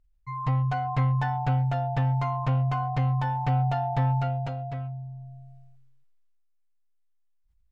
an cartoonist sound of a clock.made in ableton